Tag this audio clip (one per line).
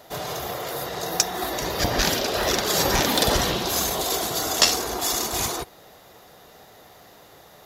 Contact-mic
Freight
Piezo
Rail
Sound-design
Train